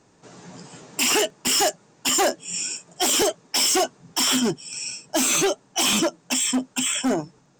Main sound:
cough